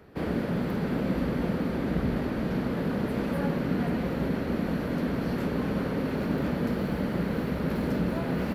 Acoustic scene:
subway station